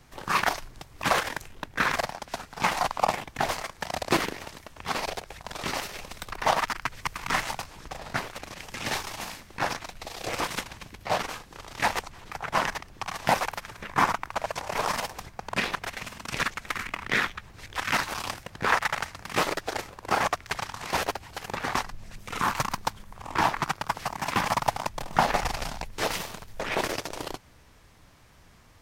Since snow has been so widespread, thought it would be a good time to stockpile the beautiful crunchy, crisp sound of walking on it. This was recorded the evening of February 15, 2021 using my Marantz PMD661 audio recorder and the bulletproof, dynamic Beyerdynamic ME58 microphone. The temperature was 2 degrees farenheit.
Walking, Ice, Snow, Winter, Cold